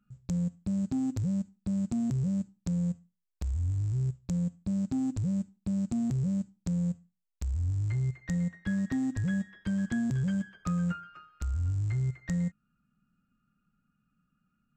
dramatic and minimalist theme with psychadelic salsa piano and some kind of sub dub bass
You can use the full version, just a piece of it or mix it up with 8 bar loopable chunks.
circus, danger, drama, dramatic, game, loopable, phantom, piano, retro, salsa, theme, video